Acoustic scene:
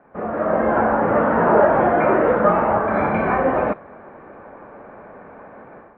crowded indoor